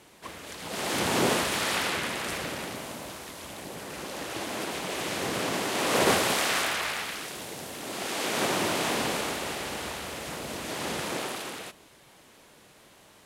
Ocean Waves 06
Ocean Waves by the Baltic Sea (Stubbenkammer).
Recorded with a Zoom H4n.
Thank you for using my sound!
baltic, beach, coast, field-recordng, meer, nordsee, ocean, oceanside, ostsee, ozean, sea, seaside, shore, splash, water, waves, wellen, wind